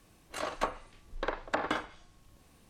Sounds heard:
cutlery and silverware, domestic sounds and home sounds